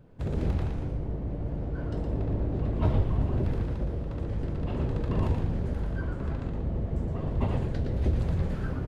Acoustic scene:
bus